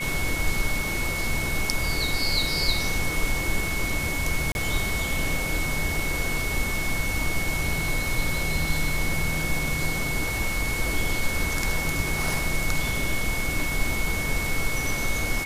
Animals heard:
Black-throated Blue Warbler, Yellow-rumped Warbler